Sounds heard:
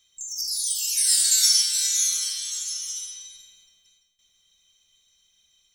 wind chime, chime, bell